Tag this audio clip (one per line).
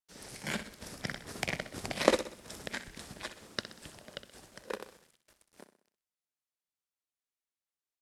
dog
monster
chew
crunch